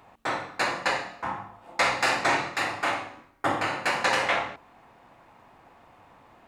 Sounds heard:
hammer, tools